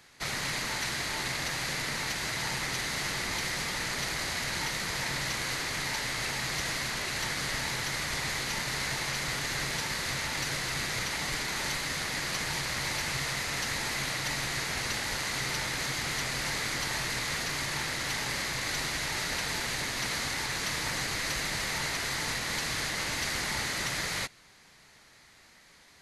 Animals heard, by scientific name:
Tettigonia viridissima